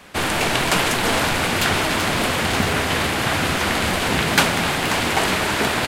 Rain brings hail
Light rain brings light hail in the city, Tbilisi, Georgia
Tascam DR-40x
ambient, field-recording, weather, ambience, hail, city, soundscape, ambiance, rain, sound